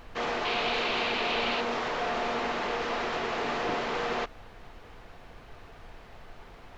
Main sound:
fan